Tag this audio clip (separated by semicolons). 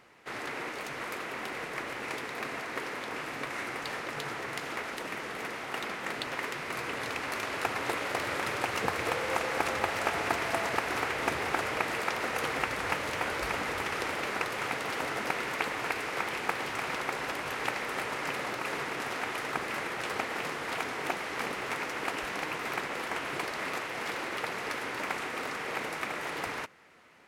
acclaim; applause; big-hand